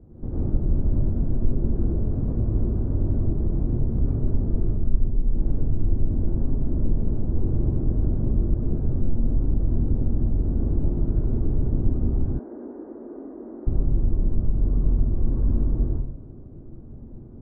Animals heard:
Blue Jay